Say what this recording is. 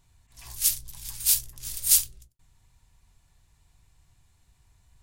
Monedas saco
coin bag in movement
bag, coin-bag